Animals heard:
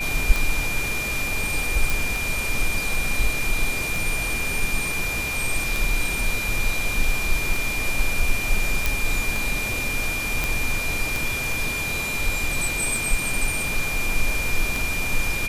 Golden-crowned Kinglet, Mountain Chickadee